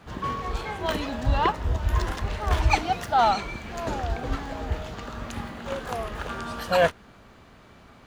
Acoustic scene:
park